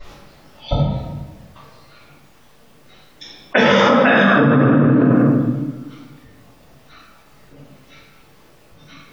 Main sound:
cough